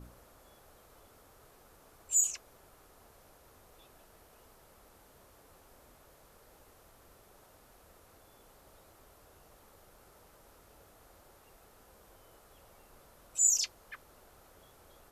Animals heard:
American Robin, Hermit Thrush, unidentified bird